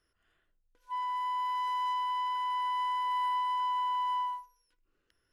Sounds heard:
wind instrument and woodwind instrument, musical instrument, music